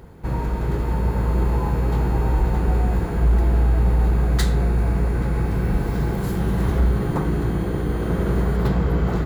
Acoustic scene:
subway